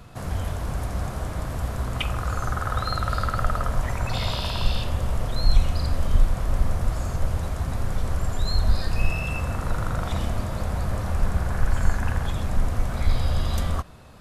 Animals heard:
Eastern Phoebe, Red-winged Blackbird